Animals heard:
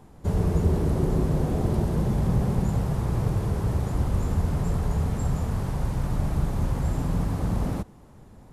Black-capped Chickadee